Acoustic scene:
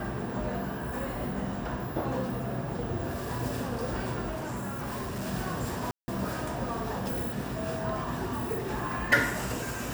cafe